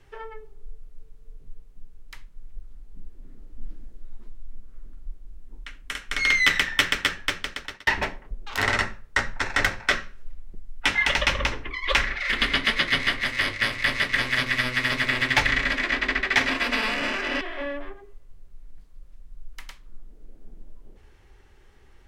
Squeaking Door
cacophonous, close, door, squeaky, cellar, wooden, squeeky, discordant, squeak, opening, Squeaking, open, gate, wood